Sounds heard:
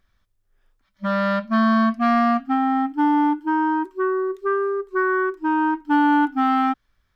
wind instrument and woodwind instrument, musical instrument, music